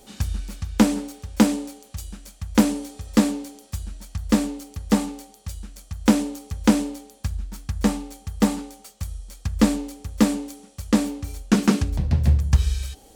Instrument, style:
drum kit, rock